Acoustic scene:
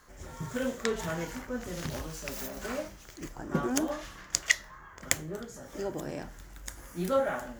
crowded indoor